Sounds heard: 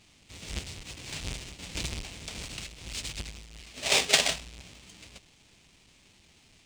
cutlery dishes, footsteps